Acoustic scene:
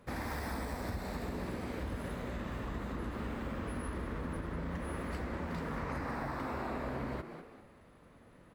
residential area